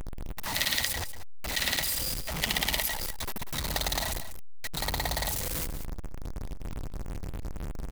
Drilling Bursts
Five bursts of some sort of drilling mechanism. Made from a clockwork device touching the shotgun mic and running at a fast speed
mechanism, fast, motor, gun, electric, machine, noise, robotic, robot, machinegun, machinery, drilling, sci-fi, clockwork, clock, bursts, factory, mechanical, industrial